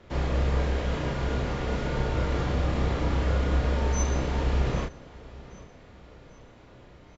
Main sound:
fan